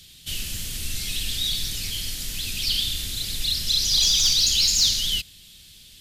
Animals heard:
Chestnut-sided Warbler, Mourning Warbler, Red-eyed Vireo, Scarlet Tanager